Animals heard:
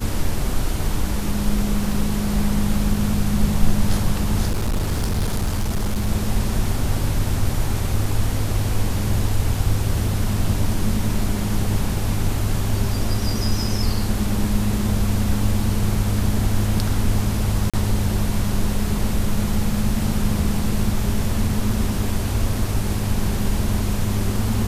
Yellow-rumped Warbler